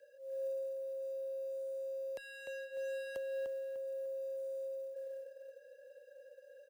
- Mono (frequency 555,amplitud 2)
- Amplification effect (11.5 dB)
- Phaser effect (from 2" to 3")
- Fade in effect (from 0" to 0.5")
- Fade out effect (from 4.5" to 5")